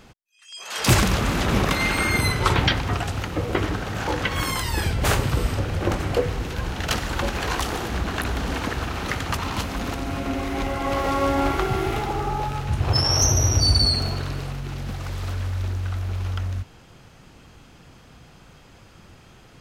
Boat Violently Beaching onto Shore - WITH reverb
Sound of a boat that's sailing at fast speeds crashing into a sandy shore. It drags along for a moment before screeching to a halt. With added reverb.
Taken from my Viking audio drama: Where the Thunder Strikes
Check that story out here:
Never stop pluggin', am I right? haha.
It's made from four individual samples taken from this site. All the credits for this sound compilation are bellow. Also tried to include notes on what I changed for those curious.
1.) SoundFlakes
-This is the initial impact. The loudest sound. Not much was altered with this sound, side chain compression ducks the rest of the sound to make room for this one.
2.) supermatt1896
Titanic Collision
-This is the most prominent sound. I snipped it somewhere in the mid section, shortening it. Also removed all frequencies bellow 100hz and over 17khz. (Please not this sample is composed of other samples, the credit of which is on supermatt1896's page)
3.) Sophia_C
-This is the sound of wood falling down all around.
Hollywood, Viking, action, beach, beaching, beat, boat, booming, cinematic, collision, crash, drag, dramatic, effect, epic, fantasy, film, heroic, hull, impact, mastered, movie, pirate, rhythm, rhythmic, sound-effect, suspense, tense, thrill